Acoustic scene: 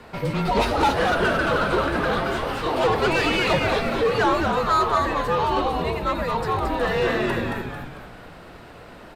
crowded indoor